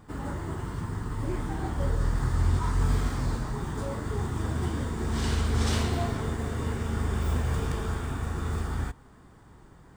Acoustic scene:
residential area